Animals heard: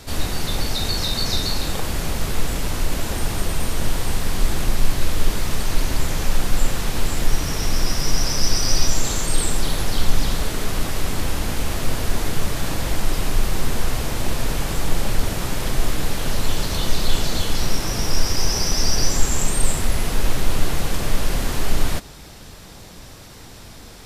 Blackburnian Warbler, Ovenbird